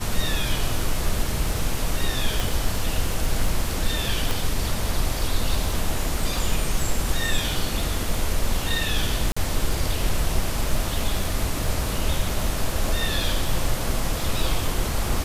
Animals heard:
Blackburnian Warbler, Blue Jay, Ovenbird, Red-eyed Vireo, Yellow-bellied Sapsucker